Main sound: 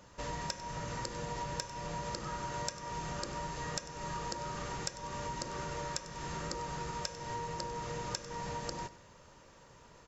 valve